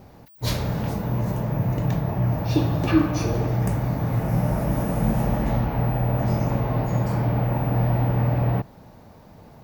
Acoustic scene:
elevator